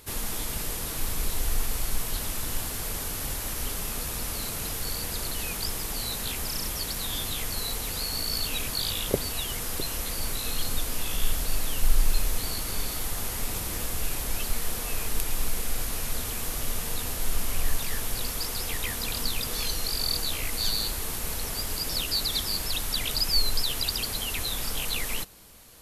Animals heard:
Eurasian Skylark, Hawaii Amakihi